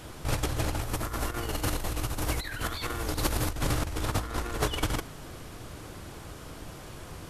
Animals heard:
Gray Catbird